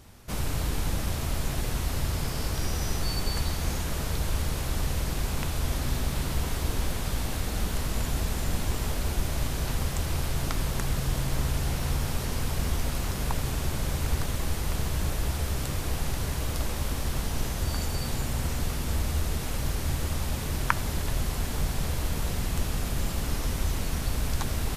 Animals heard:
Black-throated Green Warbler, Blackburnian Warbler, Brown Creeper